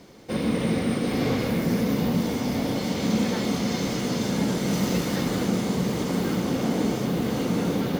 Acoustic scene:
subway